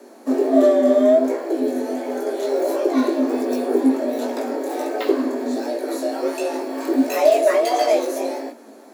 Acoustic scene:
crowded indoor